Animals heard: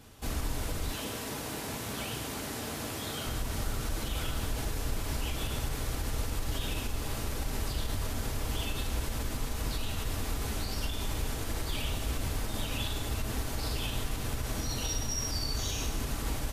American Crow, Black-throated Green Warbler, Red-eyed Vireo